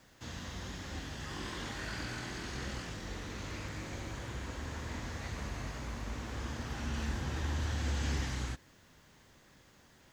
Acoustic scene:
street